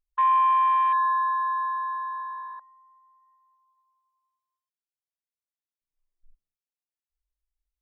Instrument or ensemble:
hand chimes